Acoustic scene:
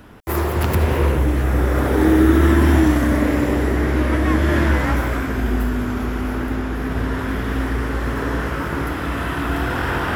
street